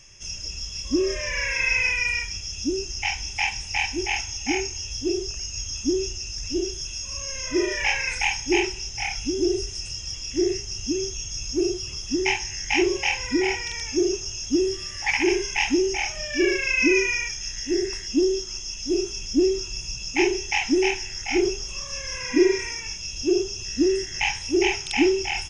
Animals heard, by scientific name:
Boana raniceps, Leptodactylus labyrinthicus, Physalaemus albonotatus, Pithecopus azureus